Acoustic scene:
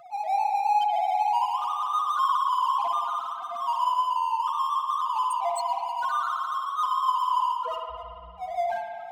restroom